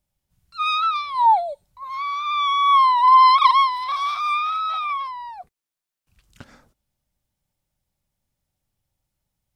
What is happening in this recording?
Making squeaky noise with my throat. Recorded on (stationary) MiniDisk. Microphone: Dynamic Ramsa WM-V001E. No Reverb.